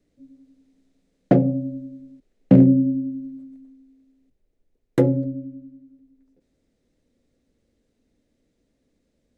Bashes and clangs various
Various bashing and clanging elements for car crash effects.